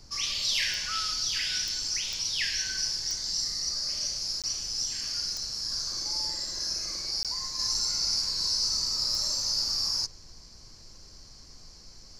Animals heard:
Hauxwell's Thrush, Screaming Piha, Wing-barred Piprites